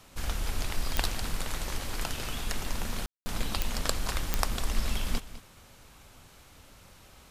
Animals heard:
Red-eyed Vireo